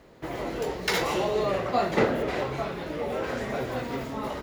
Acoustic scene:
crowded indoor